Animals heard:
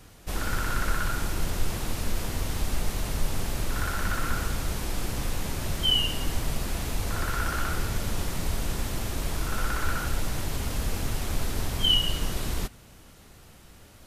Downy Woodpecker, Hermit Thrush